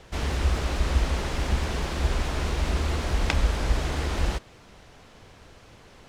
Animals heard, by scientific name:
Chorthippus acroleucus